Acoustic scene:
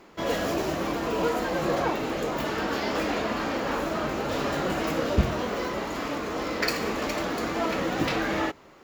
crowded indoor